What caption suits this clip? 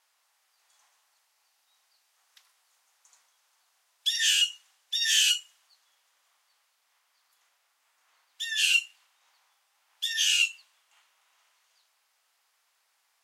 Blue Jay 2 - Grand Pre - Wolfville NS
Blue-Jay, nature